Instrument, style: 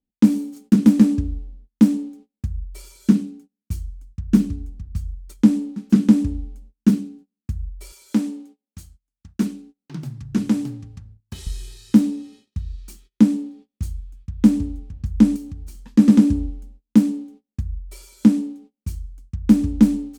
drum kit, funk